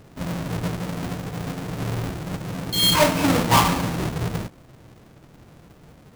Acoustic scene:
elevator